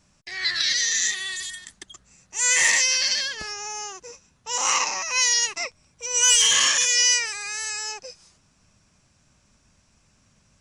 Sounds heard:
crying and sobbing, human voice